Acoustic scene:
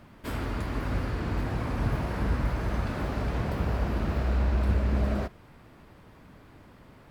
street